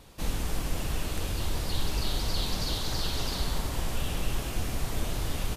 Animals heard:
Ovenbird, Red-eyed Vireo